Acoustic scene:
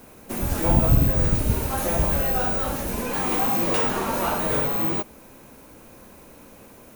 cafe